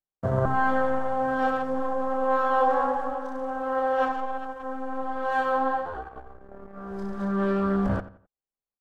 heavily processed saxophone recording.
KM201-> ULN-2-> DSP